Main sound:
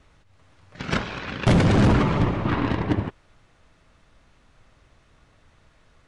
thunder